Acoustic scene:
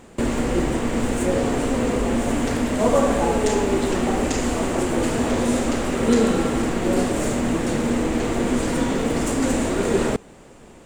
subway station